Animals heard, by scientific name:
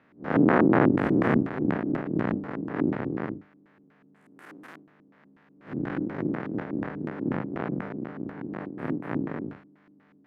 Albarracinia zapaterii